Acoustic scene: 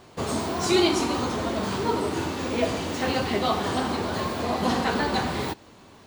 cafe